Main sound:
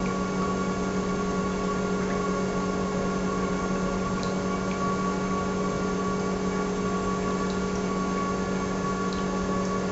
pump